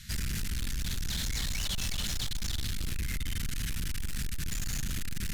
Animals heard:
Black-capped Chickadee, Black-throated Green Warbler, Ovenbird, Swainson's Thrush, Wood Thrush